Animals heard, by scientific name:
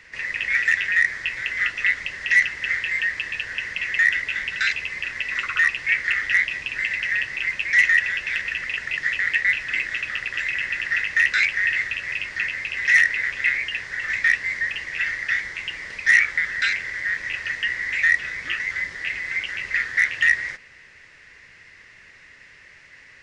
Boana bischoffi, Boana prasina, Leptodactylus latrans, Sphaenorhynchus surdus